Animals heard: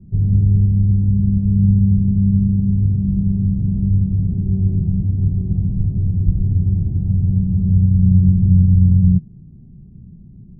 American Goldfinch, Northern Cardinal, Red-winged Blackbird